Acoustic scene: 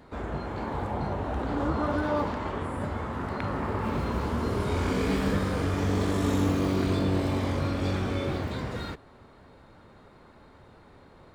street